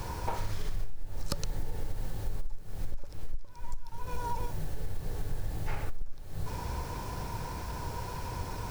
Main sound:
mosquito